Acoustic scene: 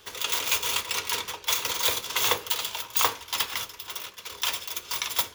kitchen